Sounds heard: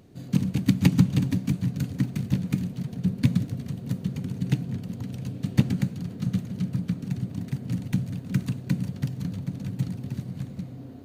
keyboard typing